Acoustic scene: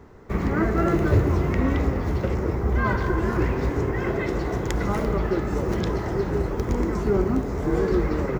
residential area